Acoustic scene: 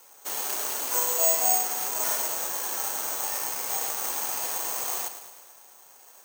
restaurant